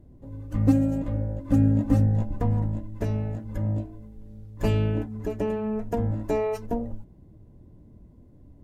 I have always admired gutarists like Segovia, Eric Clapton, Mike Oldsfield, Woodie Guthrie, BB King to mention some. Myself I play nothing, didn't have the luck to grow up in a musician family. So I have whole mylife seen myself an idiot who can never learn an instrument. Had a visit recently, a friend of my daughter. He found an old, stringless guitar among a lot of stored stuff in our cellar. He had just bought a set of strings for his guitar, but he mounted them on our guitar. He was playing for an hour and I said how I envy him. Why, he answered, here, sit down and play. I put THe instrument aside and told him I was too stupid. Well, maybe, he replied, but most of us guitarists are idiots. To my surprise I found the strings, but had certain problem to press hard enough to get a clear tone. I tried for a couple of hours and recorded the fumbling and rattling. Next day I tried again and recoded and I spent an hour for five days. You can follow file novasound330a to 330e.